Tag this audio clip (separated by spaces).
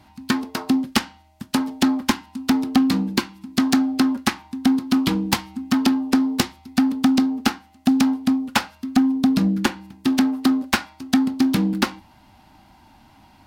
tumbao salsa percussion congas latin beat quinto hand conga drum